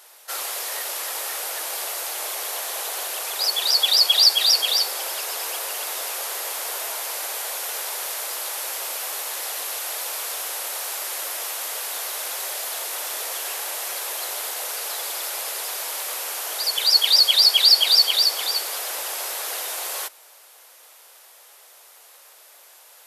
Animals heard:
Erckel's Francolin, Hawaii Amakihi